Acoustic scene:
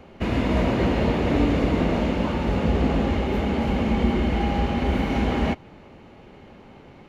subway station